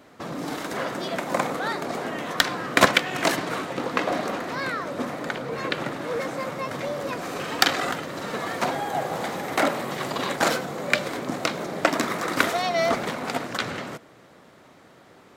This is a field recording of the entrance of MACBA museum of Barcelona. There are a lot of skaters. Micro: AUDIO-TECHNICA condenser (mono) AT835b in a DAT SONY TCD-D7. Edit: PROTOOLS. Place: Macba, Barcelona, Catalonia, Spain.
macba, skateboarding, skate